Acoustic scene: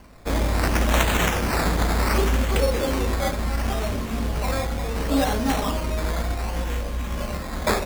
cafe